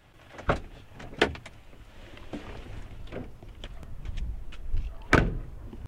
Someone getting out of their car
door, car, exit, shut, closing, vehicle, slamming, slam, close, leave, open, opening, shutting